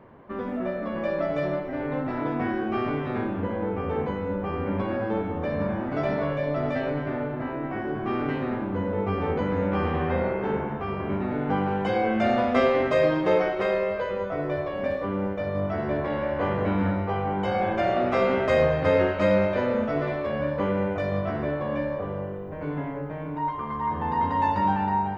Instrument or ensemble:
solo piano